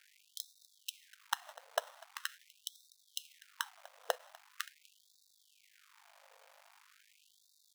Moving, female steps.